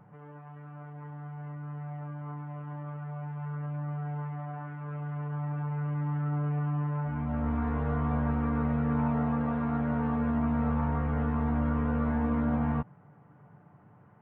hiss and boo
Ambient pad for a musical soundscape for a production of Antigone
ambient, dark, deep, drone, musical, pad, soundscape